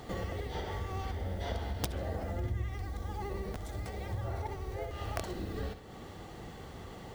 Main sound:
mosquito